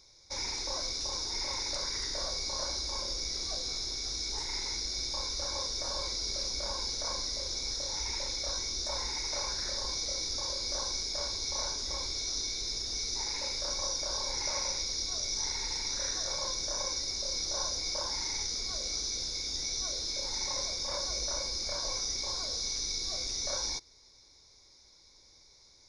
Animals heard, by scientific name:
Boana albopunctata, Boana lundii, Physalaemus cuvieri